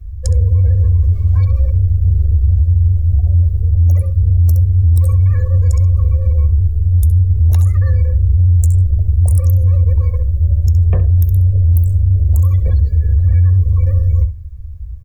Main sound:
mosquito